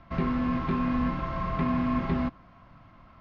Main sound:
slide rail